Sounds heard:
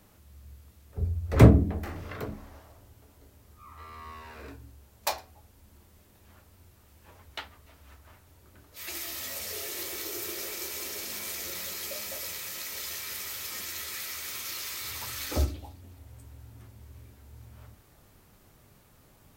door open close, footsteps, light switch, running water